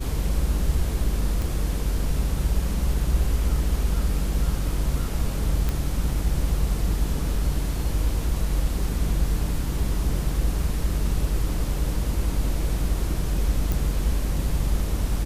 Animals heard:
American Crow